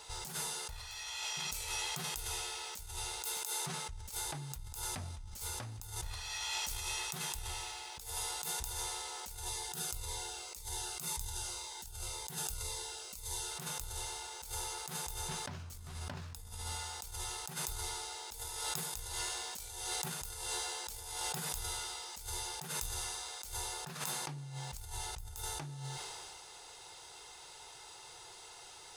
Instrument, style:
drum kit, jazz